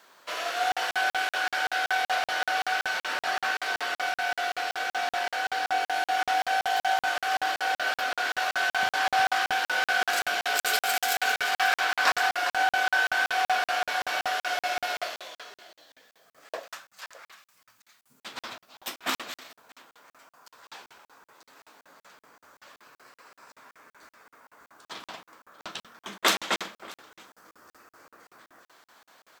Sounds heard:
footsteps, vacuum cleaner, window open close